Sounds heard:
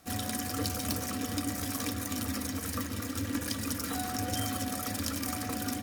bell ringing, running water